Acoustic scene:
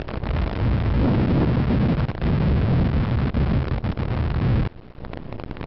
residential area